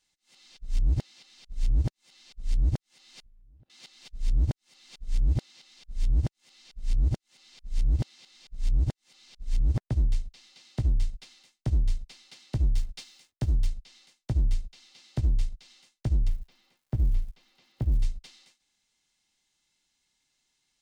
Energy Beat 3000 BOTH
Beat Rev And Nice , Goinn good
Acid, Byt, Main, Nice